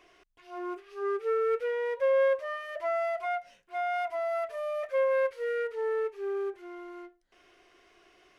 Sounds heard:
wind instrument and woodwind instrument, musical instrument, music